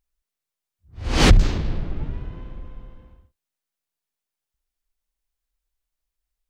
Cinematic Woosh SFX-012
Cinematic Woosh effect,is perfect for cinematic uses,video games.
Effects recorded from the field.
Recording gear-Zoom h6 and Microphone - RØDE NTG5
REAPER DAW - audio processing
sound, riser, indent, swoosh, implosion, stinger, industrial, movement, trailer, effect, video, thud, boom, cinematic, sub, reveal, metal, deep, whoosh, transition, epic, hit, game, bass, gameplay, sweep, tension, explosion, impact, logo